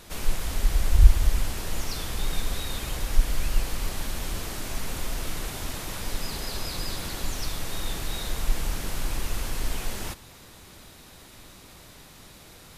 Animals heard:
Mountain Chickadee, Yellow-rumped Warbler